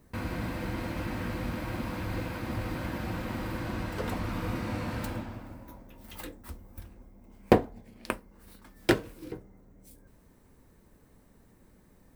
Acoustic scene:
kitchen